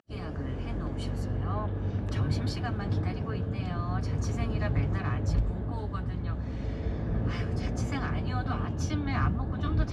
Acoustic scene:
car